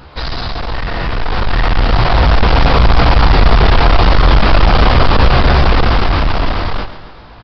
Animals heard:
Blue Jay, Pine Warbler